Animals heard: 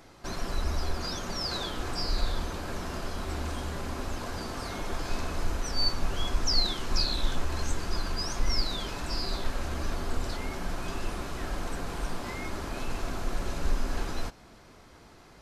Rufous-collared Sparrow, Yellow-backed Oriole